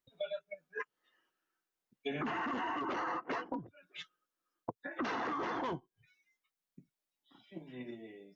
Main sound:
cough